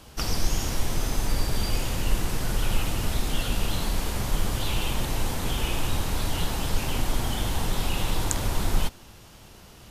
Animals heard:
Black-throated Blue Warbler, Black-throated Green Warbler, Red-eyed Vireo